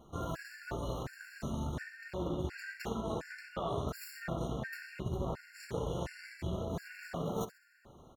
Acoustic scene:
crowded indoor